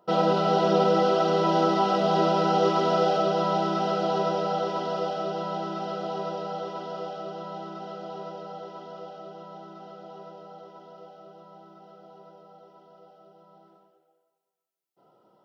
Four-voiced choral chant. Made on a Waldorf Q rack.
atmospheric, chant, choir, choral, ethereal, synthesizer, synthetic, voices, waldorf